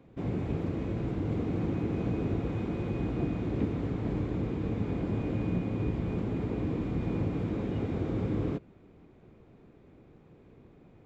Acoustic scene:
subway